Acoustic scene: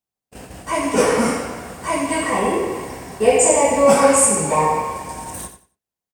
subway station